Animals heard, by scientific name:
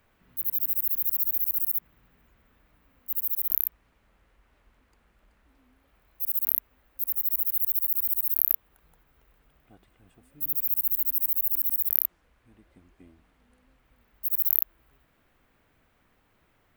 Platycleis affinis